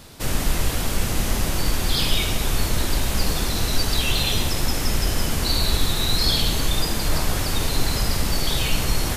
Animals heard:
Eastern Wood pewee, Red-eyed Vireo, Winter Wren